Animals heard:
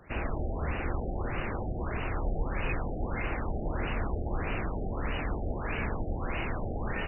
Eastern Wood-Pewee, unidentified bird